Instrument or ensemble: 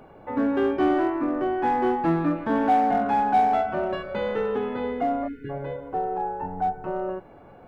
solo piano